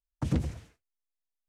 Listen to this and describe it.
Human body fall
A human body (actually mine) falling to the floor. Recorded with AKG Solidtube mics into a digital Spirit Soundcraft mixer.
CⓇEATED by ΟptronTeam
Human-Body, Pass-out, Drop-dead, Thud